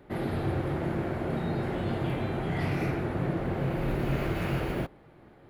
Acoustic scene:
elevator